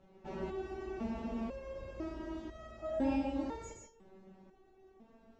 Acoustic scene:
subway